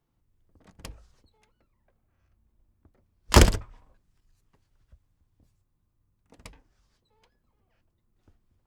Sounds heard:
slam, door, domestic sounds and home sounds